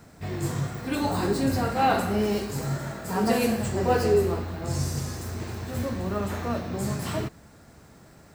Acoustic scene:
cafe